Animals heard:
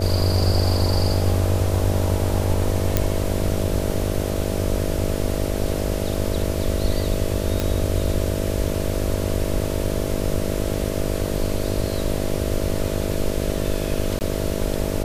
Blue Jay, Eastern Wood pewee, Ovenbird, Pine Warbler